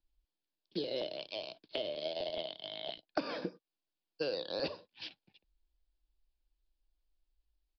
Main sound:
throat clearing